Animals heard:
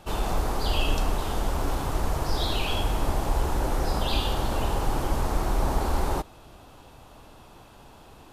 Red-eyed Vireo